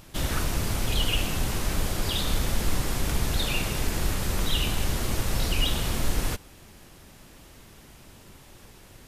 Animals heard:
Red-eyed Vireo